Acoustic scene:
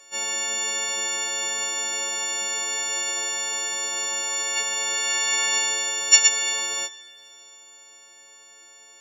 car